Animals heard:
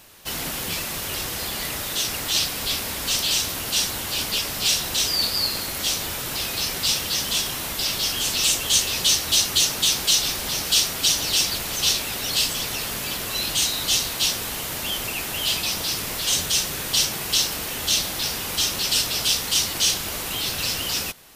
Mocking Cliff-Chat